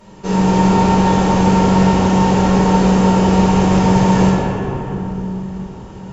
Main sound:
pump